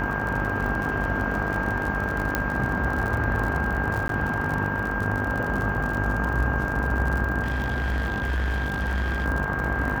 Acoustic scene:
street